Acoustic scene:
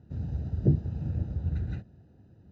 park